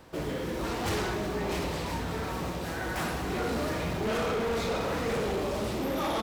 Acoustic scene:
cafe